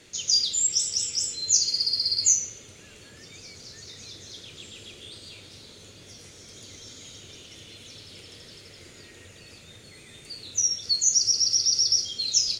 Wren (Troglodytes troglodytes) singing in a forest of the northern Sauerland region in Germany at a rainy dawn (5:30 am) in May. Vivanco EM35 on parabolic dish with preamp into Marantz PMD 671.